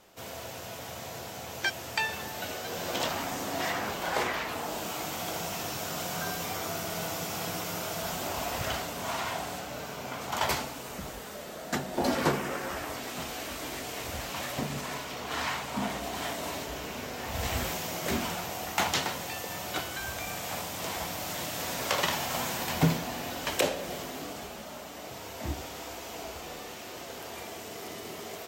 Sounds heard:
phone ringing, toilet flushing, vacuum cleaner